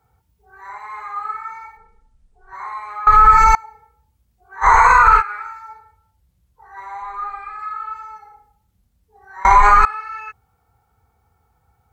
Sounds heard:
meow, cat, domestic animals and pets, animal